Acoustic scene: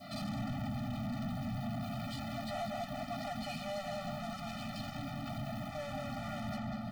car